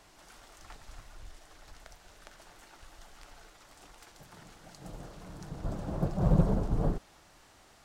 Recorded on samsung galaxy ace
Heavy rain and loud overhead thunder